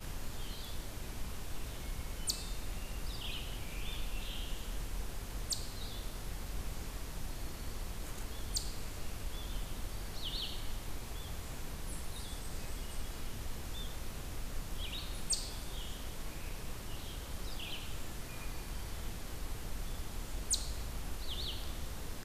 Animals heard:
Eastern Chipmunk, Hermit Thrush, Scarlet Tanager